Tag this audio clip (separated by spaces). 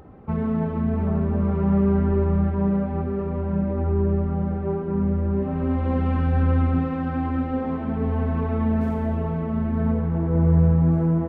ableton distant loop pattern string